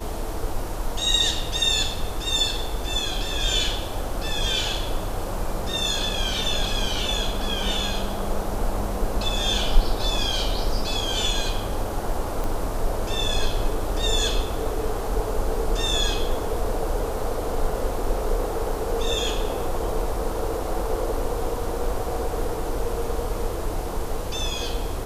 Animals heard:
Blue Jay, Common Yellowthroat